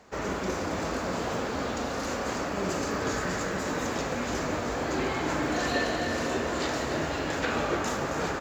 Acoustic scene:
crowded indoor